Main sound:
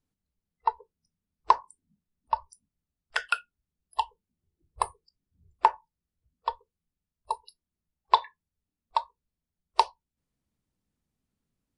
drip